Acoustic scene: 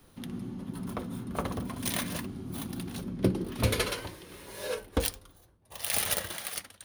kitchen